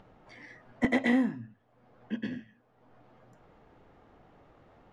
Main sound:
throat clearing